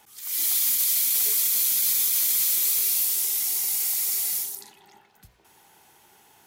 Sink Turning On - This is the sound of a sink turning on.
bathroom, sink, water